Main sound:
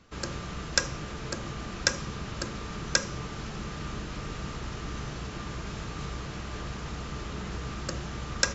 valve